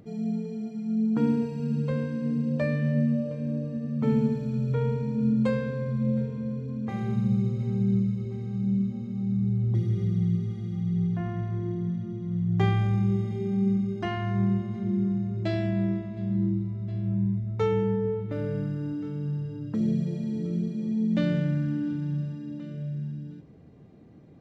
hungarian dance slowed
Brahms's Hungarian dance Arranged to create gloomily atmosphere.
Brahms, dark, claasical, midi, Hungarian-dance, slow, gloomy